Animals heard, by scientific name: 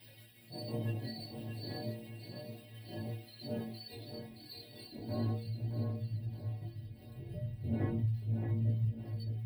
Gryllus pennsylvanicus